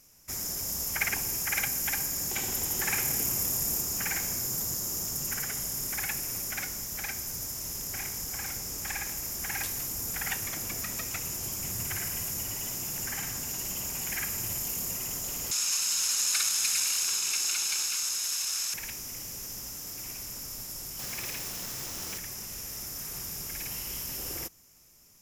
Oakwood swamp autumn boardwalk ambiance SEPTEMBER 23 2022
Here is a recording taken from a boardwalk running through a swamp in Jackson county Illinois. Recorded on Friday September 23 2022 as the season of autumn begins to stir. By now the neo-tropical warblers and other migrants are gone. Leaving the woodpeckers and blue jays and crows. A reflective ambiance of a now dry swamp, slowing down awaiting the arrival of full-on autumn, then winter.
You hear the wind sifting through the branches of the oaks, and hickories and maples, the chattering of woodpeckers, and, since this is the time of year of the harvest, you hear the often dropping of acorns, and hickory nuts, and pieces of hickory nuts and acorns, as the squirrels 30 feet above the swamp get sloppy with their lunch.
Equipment: Zoom F4
Microphones: Neumann KM 184
Rode NT5
Sennheiser MKH 8070
Autumn, swamp, melancholy, nature